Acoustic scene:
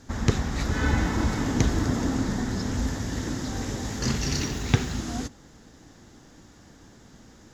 residential area